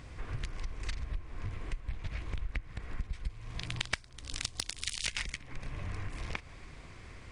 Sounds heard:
crack